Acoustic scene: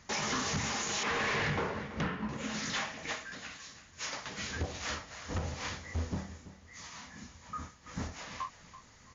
restroom